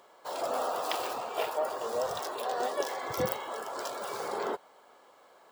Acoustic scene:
residential area